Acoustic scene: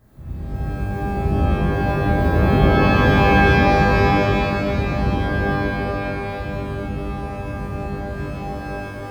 residential area